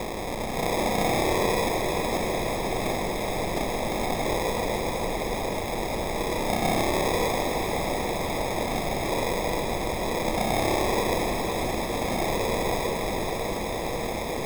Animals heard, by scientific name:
Phyllomedusa sauvagii